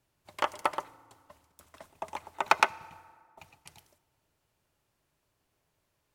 Faucet or pipes strain
The sound of a pipe being strained as if about to burst open.
faucet, pipe, wrench